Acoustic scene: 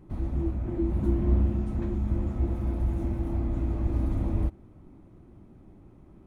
bus